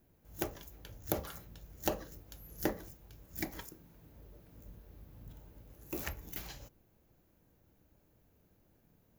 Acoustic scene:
kitchen